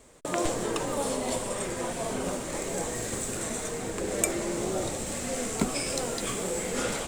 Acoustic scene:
restaurant